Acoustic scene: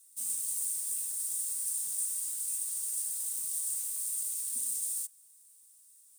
restroom